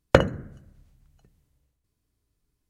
stone falls / beaten on stone